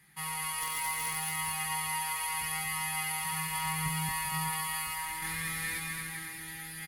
Small electronic motor
electronics, motor, servo